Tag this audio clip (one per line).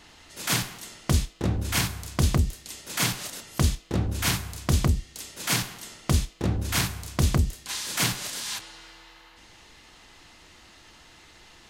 processed
hip
hop
drum
beat